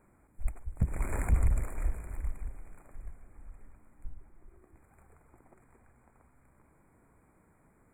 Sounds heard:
bird, wild animals, animal